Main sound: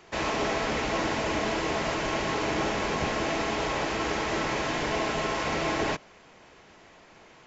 fan